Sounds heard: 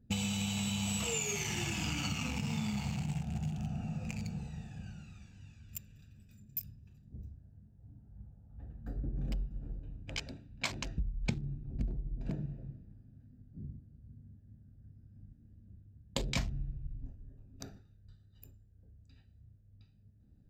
door open close, keychain, vacuum cleaner